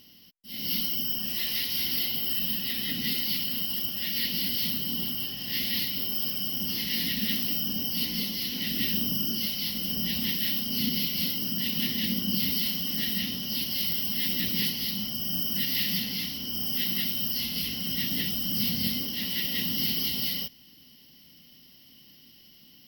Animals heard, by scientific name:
Pterophylla camellifolia